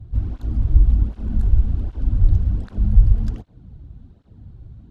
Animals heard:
Downy Woodpecker